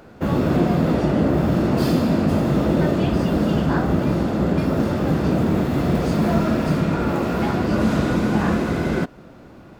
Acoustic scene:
subway